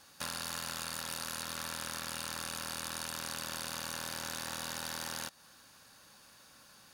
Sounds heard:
tools